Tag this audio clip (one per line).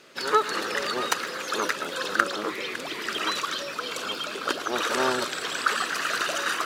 ambient
birds
field-recording
geese
goose
nature
reservoir
water